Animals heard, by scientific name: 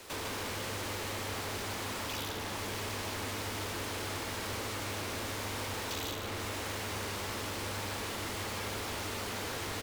Chorthippus brunneus